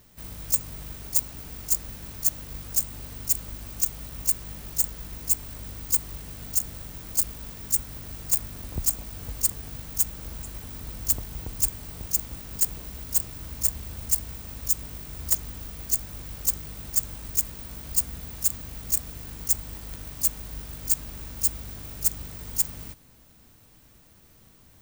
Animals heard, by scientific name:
Eupholidoptera schmidti